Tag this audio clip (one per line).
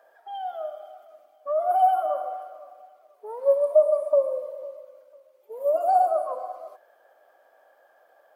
scream
funny
ghost
scary
souls